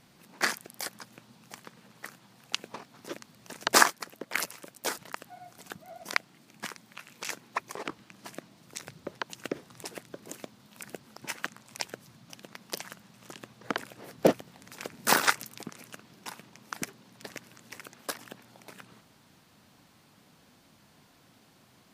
Walking on a gravel road. Enjoy!
walk, steps, walking, footsteps, stones, footstep, running, grind, pebbles, crunch, foot, gravel, step